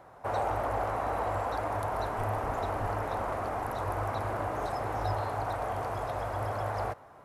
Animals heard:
Song Sparrow